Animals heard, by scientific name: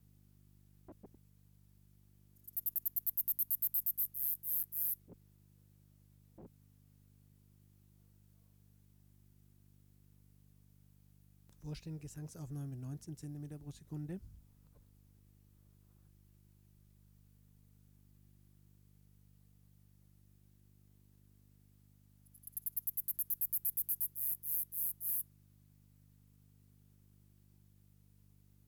Neocallicrania selligera